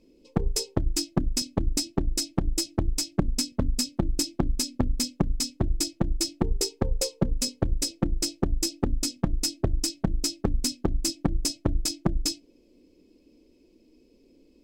Minimal drumloop maybe like Hardtek Style !!